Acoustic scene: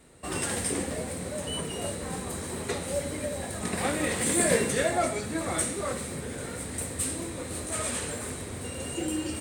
subway station